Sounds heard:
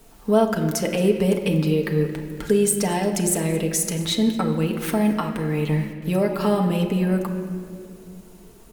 female speech and woman speaking, speech, human voice